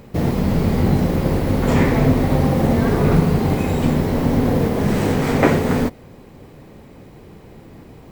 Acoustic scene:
elevator